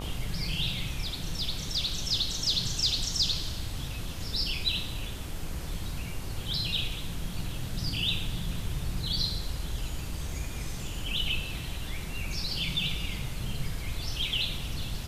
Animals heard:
Blackburnian Warbler, Ovenbird, Red-eyed Vireo, Rose-breasted Grosbeak